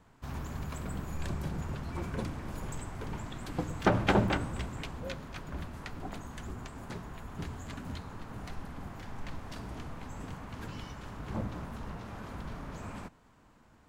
under footbridge near barton springs 08232013
sitting in a canoe underneath the footbridge just downstream from barton springs around dusk